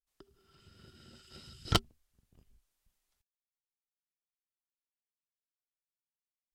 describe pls
Table Riser
I recorded the sound of myself running my dynamic microphone across the edge of the table, thus creating a rising effect.